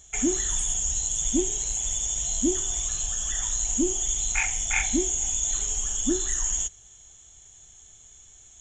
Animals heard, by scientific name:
Leptodactylus labyrinthicus, Scinax fuscovarius